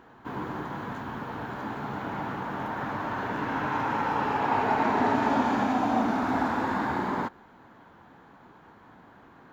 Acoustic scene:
street